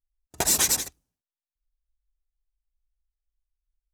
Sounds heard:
writing, domestic sounds and home sounds